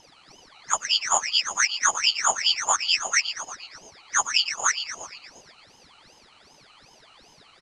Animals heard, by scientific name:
Eumodicogryllus theryi